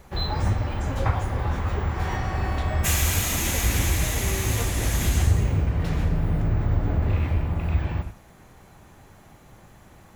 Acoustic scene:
bus